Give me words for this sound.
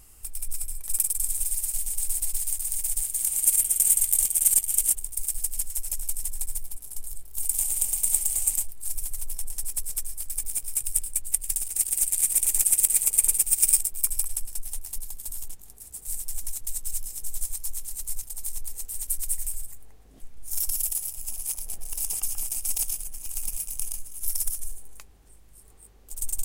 Mechanical pencil mines. Recorded with Behringer C4 and Focusrite Scarlett 2i2.
sound, mechanical, mines, pencil